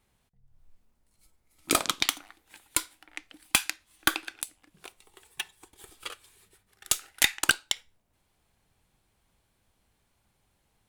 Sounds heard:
crushing